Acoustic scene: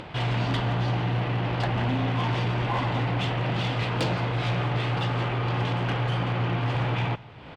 elevator